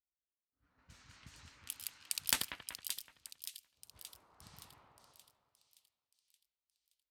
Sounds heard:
crack, wood